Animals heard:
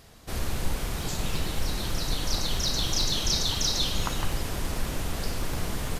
Ovenbird